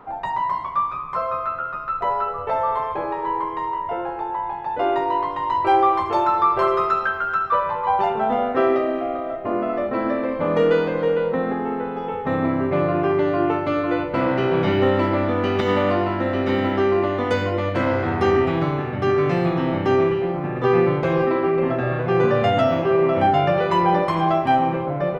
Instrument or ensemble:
solo piano